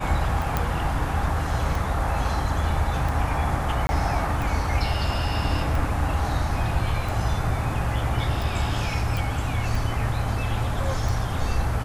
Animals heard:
Gray Catbird, Red-winged Blackbird, Tufted Titmouse